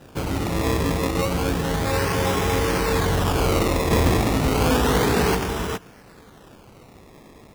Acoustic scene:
street